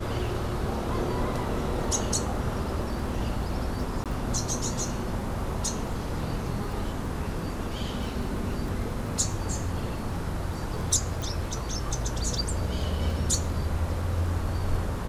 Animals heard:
Rufous-capped Warbler